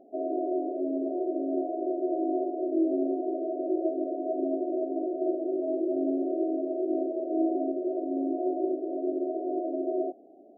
cloudcycle-cloudmammut.77
soundscape, ambient, divine, space, drone, evolving